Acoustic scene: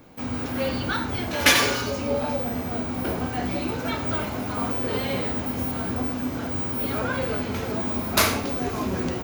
cafe